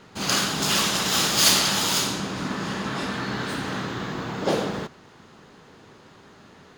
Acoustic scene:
restaurant